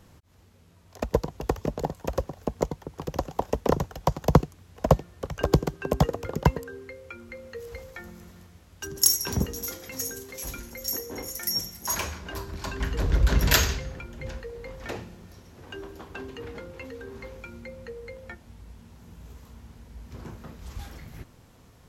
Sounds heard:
door open close, keyboard typing, keychain, phone ringing